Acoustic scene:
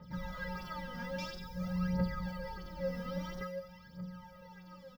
residential area